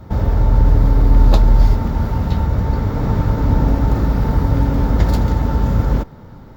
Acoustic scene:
bus